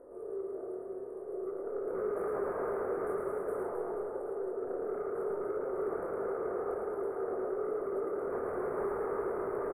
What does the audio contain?
Strange Space Sound
A long metal spring was glued onto a cardboard tube, and when whirled, it makes a very strange but interesting sound. A Zoom H6 recorder was used with the shotgun/pistol mic.